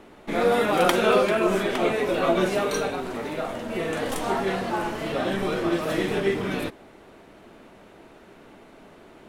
Port Bar
This sound was recorded in front of the bar of the port of Gandia's Beach. We can hear fishermen and people talking, with sound of the waves at the back.
waves, talking